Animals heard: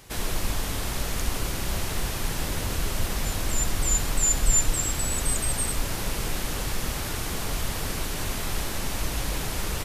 Mountain Chickadee